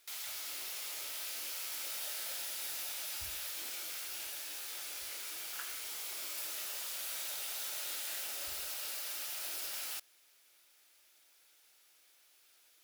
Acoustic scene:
restroom